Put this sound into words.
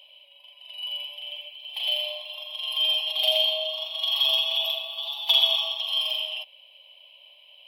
Craft Tunnel Crash Pan
Some kind of craft moving from left to right and careening of the sides of a tunnel or pipe. Transformed from a recording of the Leaf Spring Pronger.